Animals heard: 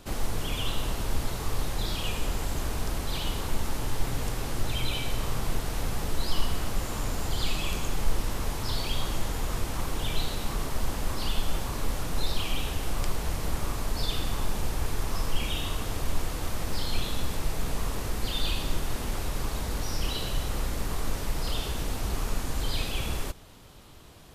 Northern Parula, Red-eyed Vireo